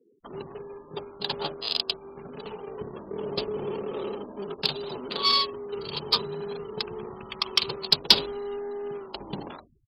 Coffee machine - Mechanism 2
Saeco Incanto Delux doing it's thing. Various noises it makes.
buzz, clank, coffee-machine, electro-mechanics, saeco